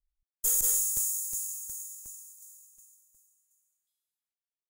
I used FL Studio 11 to create this effect, I filter the sound with Gross Beat plugins.
sound-effect, freaky, future, fxs, computer, electric, robotic, lo-fi, sound-design, fx, digital